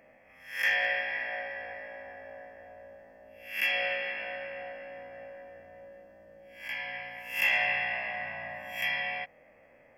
2017 20 03 SPRINGS IR2
Industrial springs recorded with piezos
bang, convolution, fx, hit, impact, impulse, industrial, ir, iron, metal, oscillator, plate, resonate, resonator, reverb, shot, spring, steel, struck